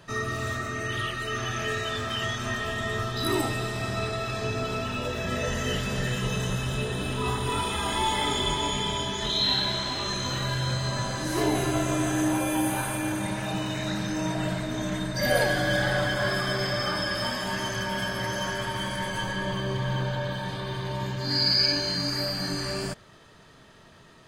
Myst Jungle Tribal Dark Thriller Vocal Atmo Woman Men Animals Birds Drone Cinematic Surround